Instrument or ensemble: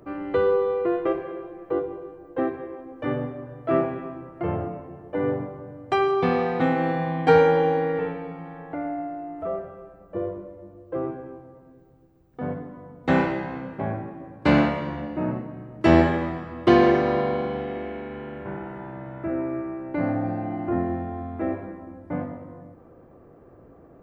solo piano